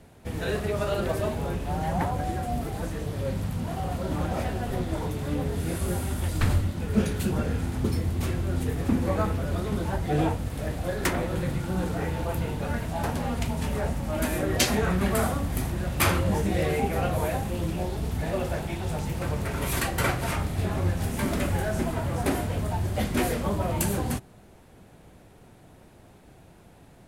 A little place where sell mexican food
Ambience, Food, Restaurant, Tacos